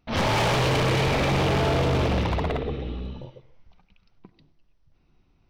cloverfield roar
a monster roar type deal.
kind of reminded me of the monster from clover field.
cloverfield, monster-roar, roar